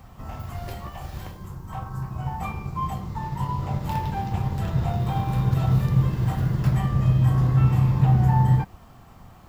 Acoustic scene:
elevator